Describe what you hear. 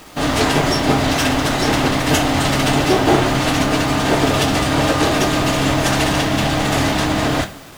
Recorded on an empty school bus with clanky disabled equipment nearby
ambience, truck